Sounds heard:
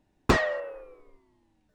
gunshot and gunfire, explosion